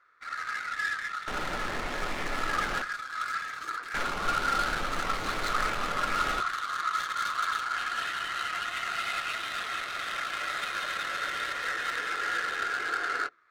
Cappuccino coffee steamer throating. - 01-03
espresso machine steaming or frothing milk, (was ment for a malfunction machine in the movie)